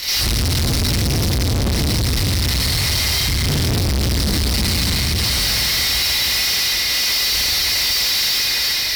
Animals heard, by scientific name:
Psaltoda harrisii